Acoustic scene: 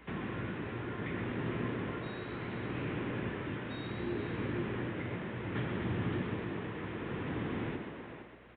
subway station